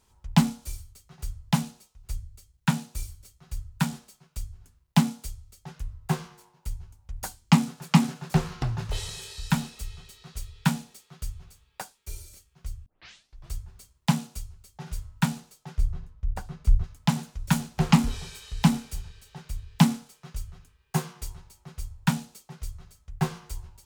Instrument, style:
drum kit, rock